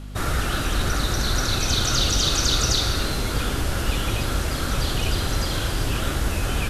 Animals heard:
American Crow, Ovenbird, Red-eyed Vireo